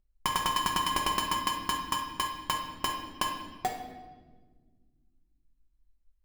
Countdown Beeps Remixed
Like a digital meter/counter slowing down, could be used for a game or points SFX etc
This sound is remixed from: youioo8
slowing, slow, down, points